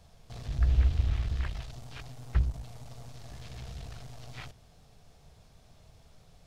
distorted noise
zniekształcony szum